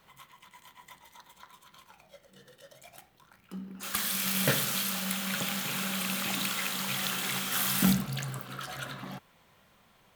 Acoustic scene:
restroom